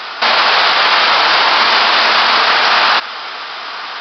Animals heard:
Blackburnian Warbler